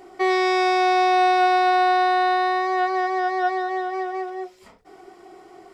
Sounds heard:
wind instrument and woodwind instrument, musical instrument, music